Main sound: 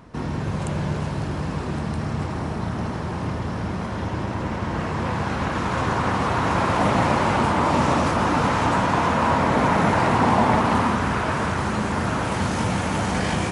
beep or bleep